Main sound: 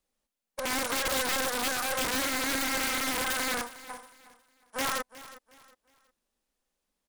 insect buzz